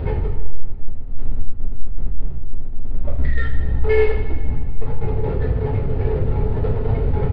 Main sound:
mosquito